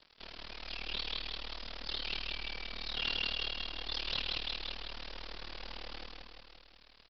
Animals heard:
Black-throated Green Warbler, Hermit Thrush, Red-eyed Vireo